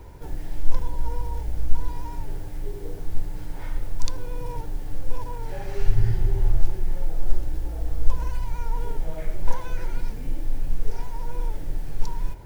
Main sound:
mosquito